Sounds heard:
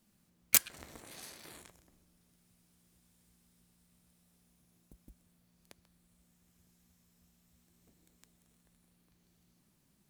fire